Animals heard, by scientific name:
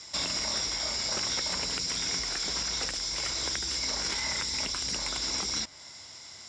Boana albopunctata, Boana lundii, Dendropsophus cruzi